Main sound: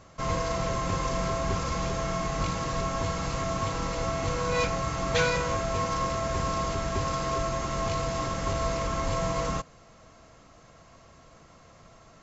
slide rail